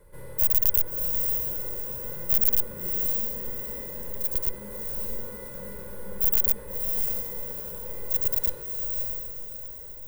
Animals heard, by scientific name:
Poecilimon chopardi